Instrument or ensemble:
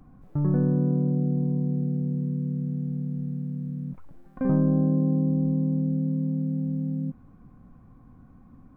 electric guitar